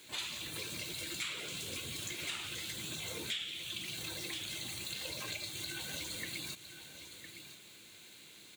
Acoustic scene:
park